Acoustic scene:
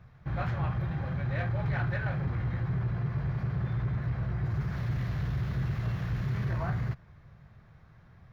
subway